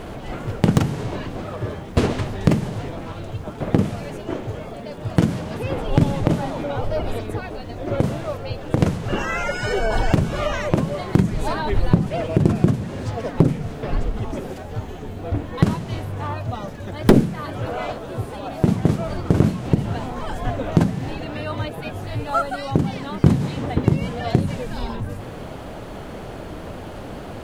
Lewes kik bangs thuds
Bonfire night march in Lewes, England. Lots of crowds shouting at the locals who dress up in period costume and burn effigies of the pope and political figures.
shouting, bonfire, crowds, march, people, fireworks, music